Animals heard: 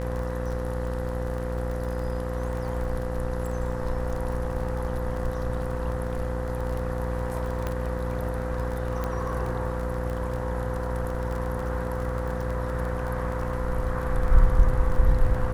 Brown-headed Cowbird, Northern Cardinal